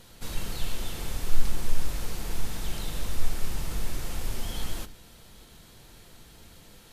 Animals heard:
Blue-headed Vireo, Hermit Thrush